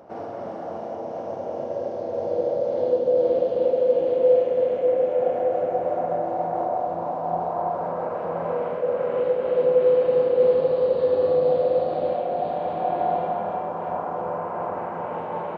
Granular drone with a low-pitched base and occasional higher pitches swells.
ambient, drone, granular